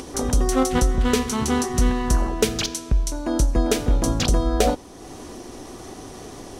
Sexy Jazz Loop
I created these perfect loops using my Yamaha PSR463 Synthesizer, my ZoomR8 portable Studio, Guitars, Bass, Electric Drums and Audacity. The music was written and performed by me.